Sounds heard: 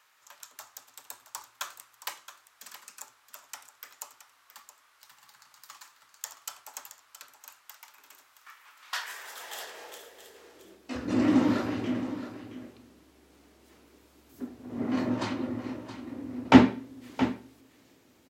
footsteps, keyboard typing, wardrobe drawer open close